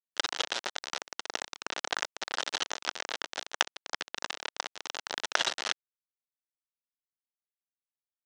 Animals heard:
Red-eyed Vireo